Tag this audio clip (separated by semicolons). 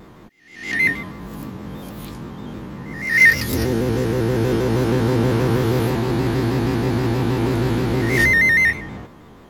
Heating-Up-Food; Kitchen; Machine; Microwave; Warm